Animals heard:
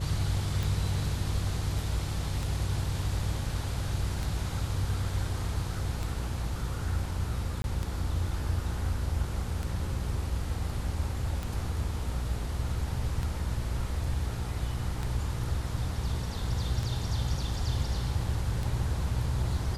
Eastern Wood-Pewee, Ovenbird